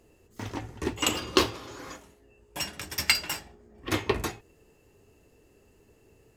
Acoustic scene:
kitchen